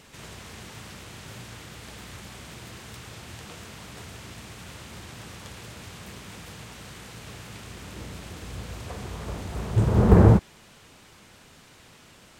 Quick recording of some thunder during light rain. Urban setting with birds quietly chirping in the background. Some heavier water drops can be heard closer to the microphone.
Recorded with a Blue Yeti Pro (stereo mode) with a sock for wind protection through the Scarlett 2i4 interface.